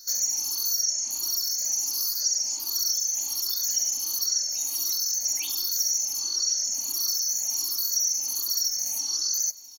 Desert Night Air With Bird Call
I recorded this on a road side one night just south of Lajamanu in northern Tanami Desert in Australia. I was hoping to get the sound of the night air with crickets chirping etc. But a strange thing happened, there was a bird awake, chirping late into the night. I kind of liked it.
atmos, atmosphere, australia, birds, crickets, Desert, evening, feild-recording, insects, night